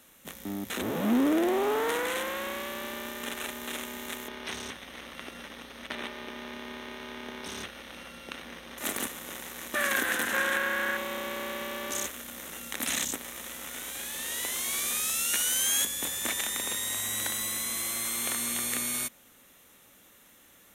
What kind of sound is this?
Broken optical drive spinning up and making glitchy noises.
broken-computer, computer, failure, field-recording, glitch, hum